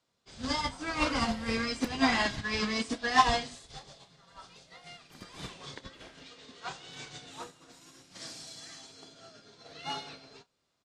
wildwood moreyraceawinner
Girl trying to work the crowd on Morey's Pier in Wildwood, NJ recorded with DS-40 and edited in Wavosaur.
ambiance, amusement, field-recording, moreys-pier, nj, park, rides, wildwood